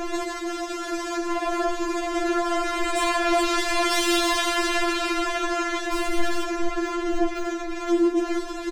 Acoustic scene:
street